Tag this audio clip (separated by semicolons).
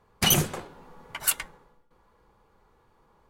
industrial; paper; process